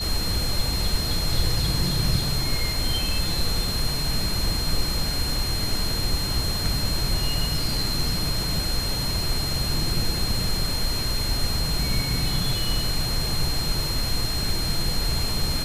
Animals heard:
Hermit Thrush, Ovenbird